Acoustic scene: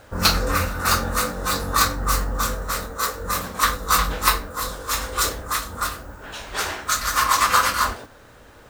restroom